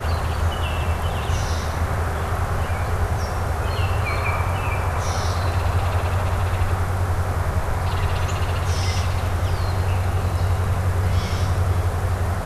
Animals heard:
Baltimore Oriole, Gray Catbird